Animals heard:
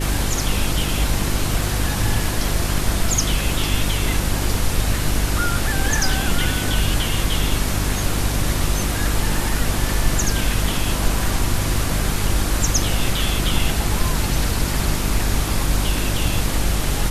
Somali Tit